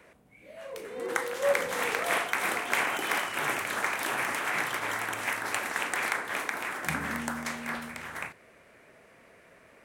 small crowd applause 01
About 50 people clapping and applauding in a small venue.